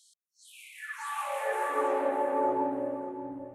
not really pad but similar
liquid, pad, sfx, short